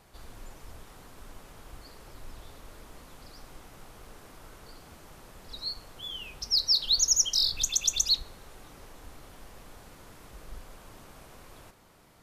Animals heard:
Dusky Flycatcher, Fox Sparrow